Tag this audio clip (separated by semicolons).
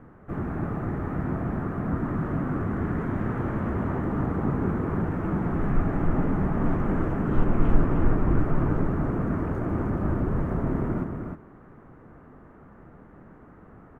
howl; wind; whistle